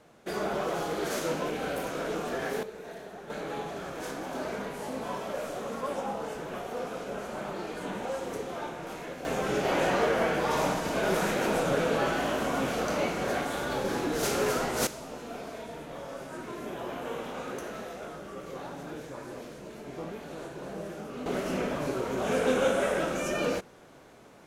Busy airport lobby, language neutral, Canada.
localization-ambience, airport